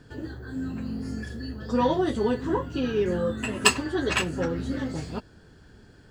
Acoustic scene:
cafe